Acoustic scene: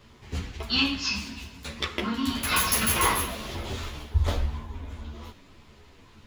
elevator